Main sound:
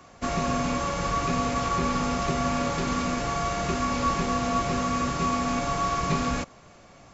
slide rail